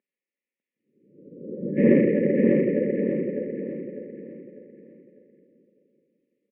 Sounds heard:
thunder, thunderstorm